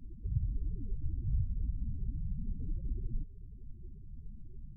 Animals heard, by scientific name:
Bicolorana bicolor